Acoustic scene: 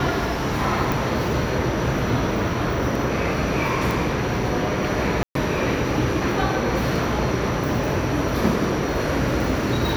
subway station